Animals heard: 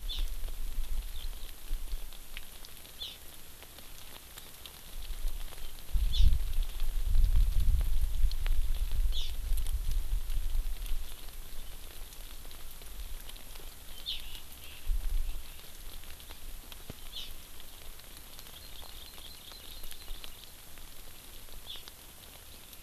Hawaii Amakihi